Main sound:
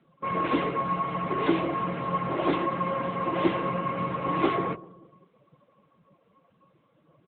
slide rail